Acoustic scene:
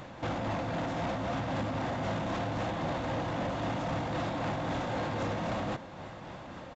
elevator